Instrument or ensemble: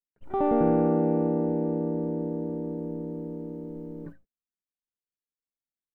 electric guitar